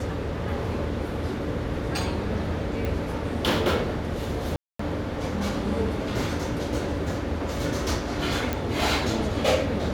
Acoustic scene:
restaurant